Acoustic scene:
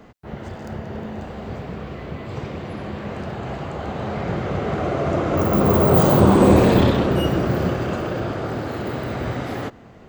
street